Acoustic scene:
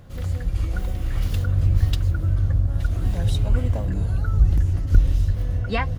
car